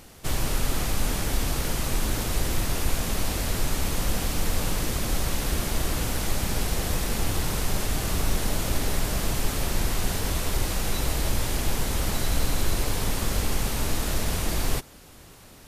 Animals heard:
Winter Wren